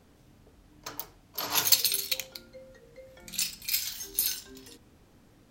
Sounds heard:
keychain, phone ringing